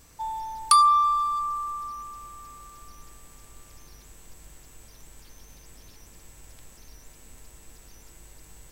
An old music box playing a little song.
antique, melody, music, music-box, old, song